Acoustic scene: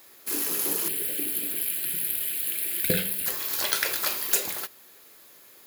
restroom